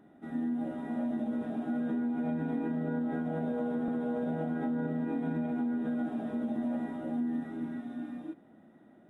pachinko-xcorr
Sound of the auto-correlation function of the recording of patchinko (slot machines) machines recorded in Japan.
field-recording, ambient, musical, japan